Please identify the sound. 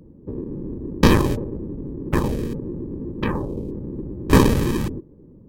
Another private dare file, created with Kamiooka VST modular in Ableton Live.
Sounds were created from 3 different patches. Each patch created in only a couple of minutes (I did not think too much about it).
Recorded a few minutes of audio from each patch, while fiddling with some of the knobs.
Edited in Audacity to convert to mono and create a comp file of the best parts with a total lenght of ~3min.
Actually I am quite happy with this sound, because it sounds similar to the kind of things that can be obtained from small synth/noisemakers like the Mute Synth I and II.